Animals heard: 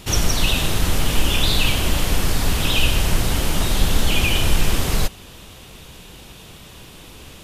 Red-eyed Vireo, Winter Wren